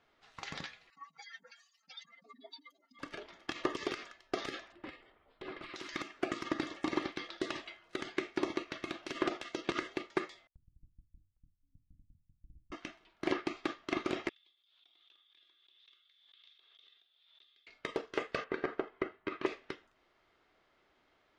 Pop Corn popping in a stainless steel pot.